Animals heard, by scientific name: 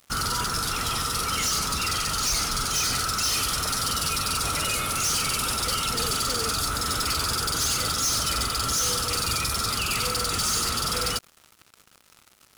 Magicicada cassini